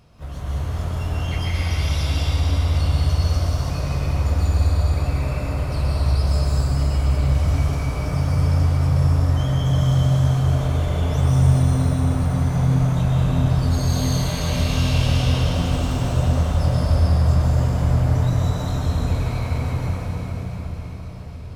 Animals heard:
Gray Catbird, Red-winged Blackbird